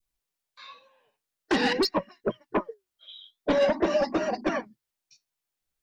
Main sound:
cough